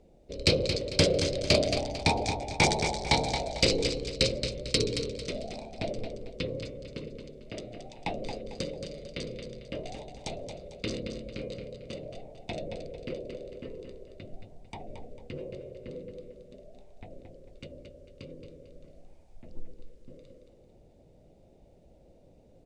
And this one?
Lakota senior dreams to the drum rhytm.